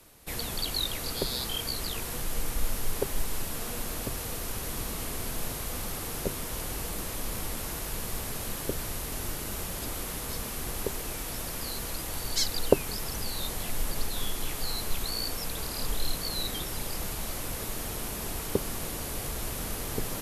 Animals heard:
Eurasian Skylark, Hawaii Amakihi